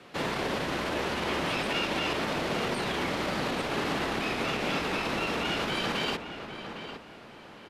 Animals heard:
Bronze-winged Parrot